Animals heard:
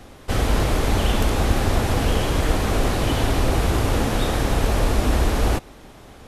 Red-eyed Vireo